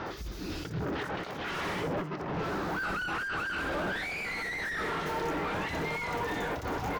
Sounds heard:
keyboard typing, window open close